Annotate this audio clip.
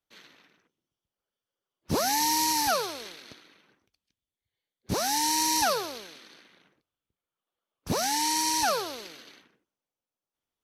Hempstead Ata Hemel st24le straight die grinder started four times.